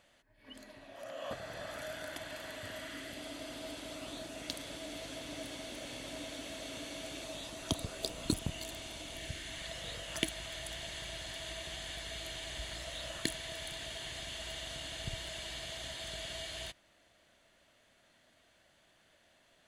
Tinnito - robinet - eau coule - blops - démarrage - C411
Playing with tap, waterpipe and contact microphone.
Zoom F4 + AKG C411
drone, water-pipe